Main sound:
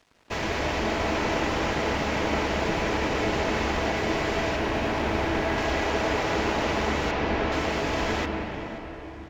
fan